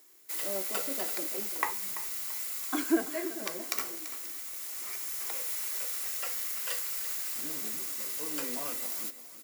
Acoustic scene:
restaurant